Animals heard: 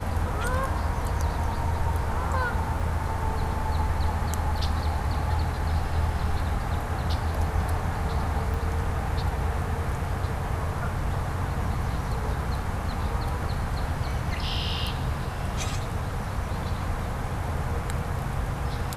American Goldfinch, Canada Goose, Common Grackle, Northern Cardinal, Red-winged Blackbird